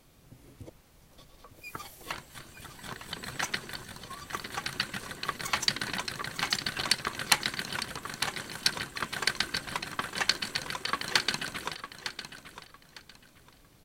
Wooden Spinning Wheel
I found an old Spinning Wheel (the ones used to make Yarn out of Wool) in my parents Attic and recorded it.
In the first part i accidentaly disconnected some of the joints, that is the louder Thonk you hear. I repaired it for the sounds after that.
I tried using it at different paces in the later part, tried to simulate the accurate pace when using it with a foot. Sadly I had no wool to simulate that being pulled through.
Could also work for a smaller wooden barrow.
adpp, mechanical, Spinning, Wheel, wooden